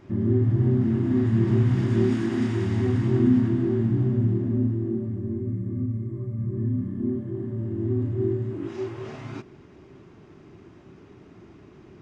relaxation music #25
Relaxation Music for multiple purposes created by using a synthesizer and recorded with Magix studio.